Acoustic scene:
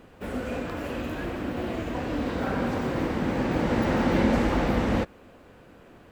subway station